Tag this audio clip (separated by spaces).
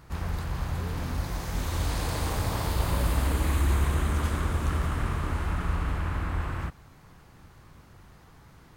children kids playground playing traffic